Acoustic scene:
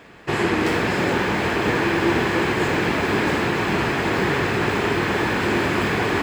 subway station